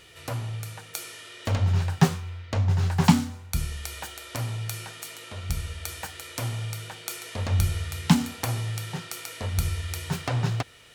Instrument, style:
drum kit, latin